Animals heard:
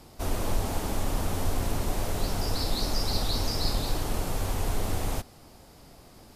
Common Yellowthroat